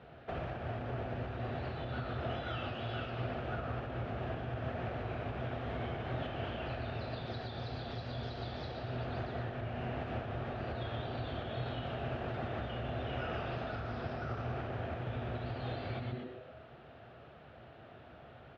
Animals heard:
American Crow, Black-throated Blue Warbler, Chestnut-sided Warbler, Ovenbird, Veery